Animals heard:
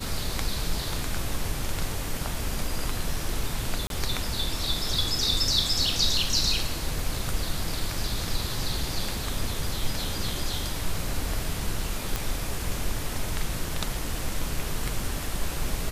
Black-throated Green Warbler, Ovenbird